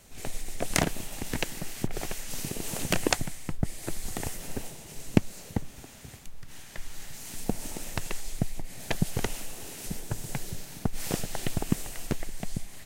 Paper bag. Recorded with Behringer C4 and Focusrite Scarlett 2i2.
paper, wrapping, sound, bag